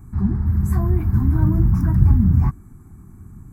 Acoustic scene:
bus